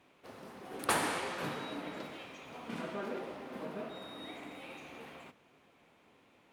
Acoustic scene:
subway station